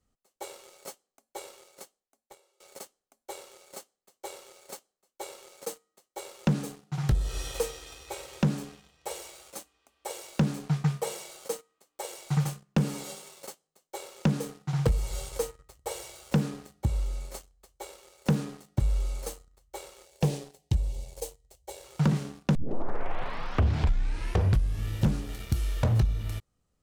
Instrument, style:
drum kit, jazz